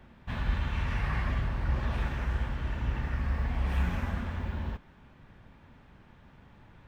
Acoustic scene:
car